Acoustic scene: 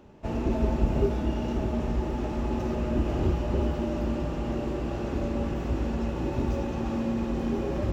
subway